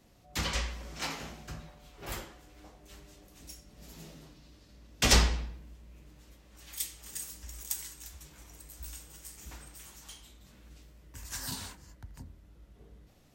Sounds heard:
bell ringing, door open close, footsteps, keychain